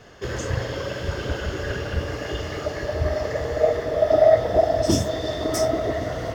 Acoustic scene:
subway